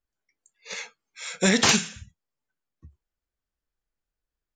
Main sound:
sneeze